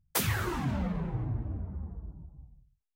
blaster shot 10 1(Sytrus,rsmpl,multiprcsng)single
Sounds of shots from sci-fi weapons. Synthesis on the Sytrus synthesizer (no samples). Subsequent multi-stage processing and combination of layers. Almost all of the serial shot sounds presented here have a single option (see the mark at the end of the file name), so that you can create your rate of fire, for example using an arpeggiator on one note. At the same time, do not forget to adjust the ADSR envelopes, this is very important in order to get the desired articulation of a series of shots. Single shots themselves do not sound as good as serial shots. Moreover, it may seem that the shots in the series and single, under the same number do not correspond to each other at all. You will understand that this is not the case when setting up your series of shots, the main thing, as I said, you need to correctly adjust the ADSR. May be useful for your work. If possible, I ask you to publish here links to your work where these sounds were used.
auto-gun, blaster-shot, explosion, firing, games, military, sci-fi, weapon